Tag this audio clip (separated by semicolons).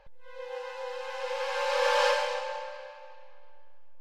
horror; drone; creepy; stinger; strings